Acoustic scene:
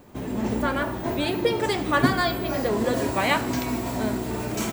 cafe